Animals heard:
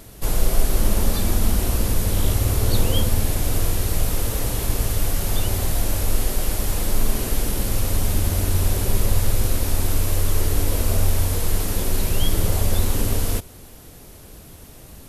Hawaii Amakihi, House Finch